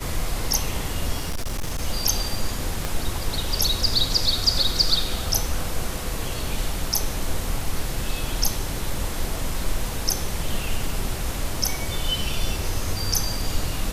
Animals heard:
Black-throated Green Warbler, Hermit Thrush, Ovenbird, Red-eyed Vireo, Unknown Mammal